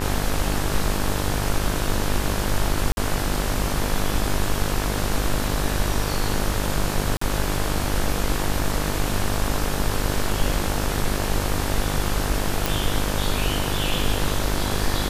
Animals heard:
Black-throated Green Warbler, Ovenbird, Red-eyed Vireo, Scarlet Tanager